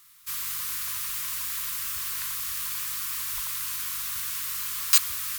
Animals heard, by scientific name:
Odontura aspericauda